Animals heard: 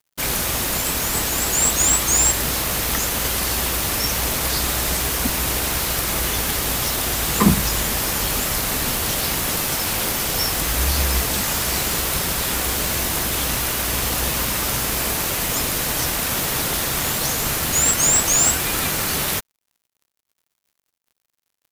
Red-cheeked Cordonbleu